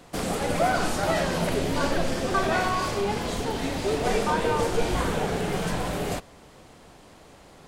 Field recording from Oslo Central Train station 22nd June 2008. Using Zoom H4 recorder with medium gain. Moving slowly around main concourse.
oslo, norwegian, norway, train-station, atmosphere